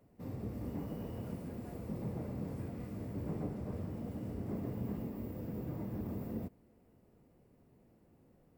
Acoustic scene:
subway